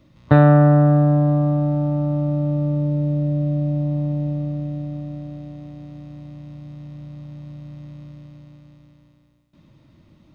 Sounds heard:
electric guitar, guitar, plucked string instrument, musical instrument, music